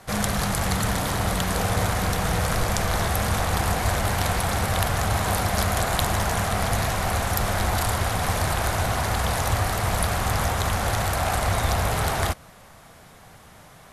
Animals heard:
Blue Jay